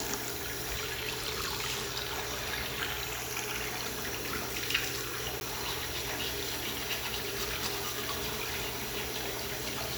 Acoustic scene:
restroom